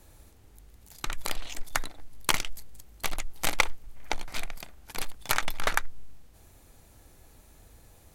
Box of matches. Recorded with Behringer C4 and Focusrite Scarlett 2i2.